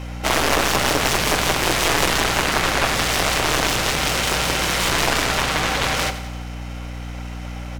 A sound like a teleport-beam in startrek
Very futuristic
ufo, tractorbeam, scifi, beamme, outerspace, up